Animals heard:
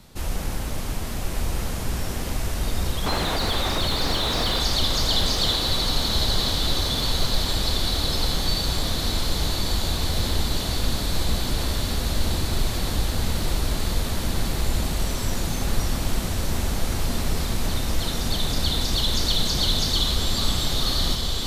American Crow, Brown Creeper, Golden-crowned Kinglet, Ovenbird, Winter Wren